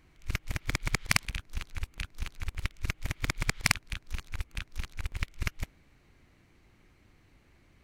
Pitched and Looped Sputter Top
Modified from a previously posted sound file, "Sputter Top", where I twisted a child safety cap on a pill bottle at differing speeds. This one pitched up a sample of that and then looped it for a "triplet" rhythm.
shift, rhythmic, pill, pitch, plastic